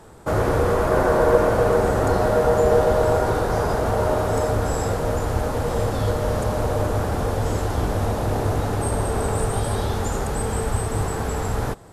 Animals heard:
Black-capped Chickadee